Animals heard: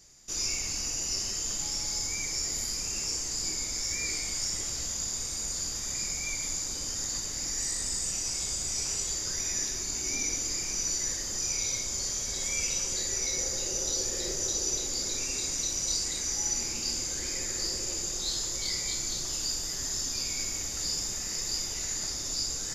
Hauxwell's Thrush, Screaming Piha, Spot-winged Antshrike, White-rumped Sirystes